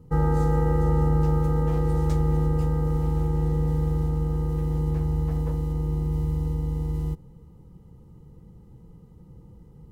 Alright, some Think nonono ! not bells again. Still there are people, who cannot get enough of the jingle, or thundering like from heaven. My bells are not bells...they are a Little secret. Enjoy.